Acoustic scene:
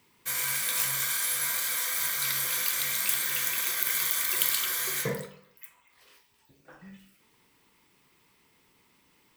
restroom